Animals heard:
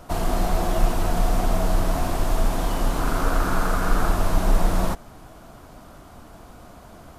Blue-headed Vireo, Hairy Woodpecker